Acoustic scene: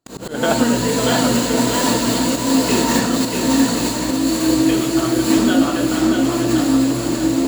cafe